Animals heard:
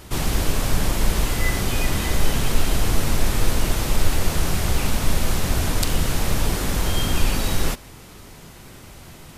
Hermit Thrush